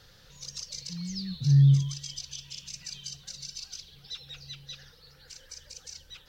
Kaulushaikara, lintuja ruovikkoisella lahdella, kevät / Bittern bellows in a canebrake on a lake in the spring, lots of other birds having a display
Kaulushaikaran matalia mylväisyjä ruovikkoisella järvellä, kuin pulloon puhallettaisiin. Kevät, järvi, runsaasti muita lintuja soitimella.
Paikka/Place: Suomi / Finland / Kitee, Puruvesi
Aika/Date: 16.05.2002
Soundfx, Field-Recording, Lintu, Yleisradio, Soidin, Bittern, Linnut, Display, Bird, Birds, Finland, Tehosteet, Luonto, Suomi, Nature, Yle, Spring, Finnish-Broadcasting-Company